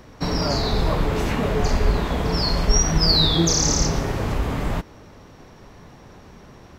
residential area hill with wall overlooking apartment block distant traffic bird and guys conversation right Cusco, Peru, South America